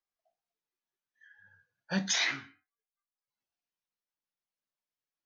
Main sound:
sneeze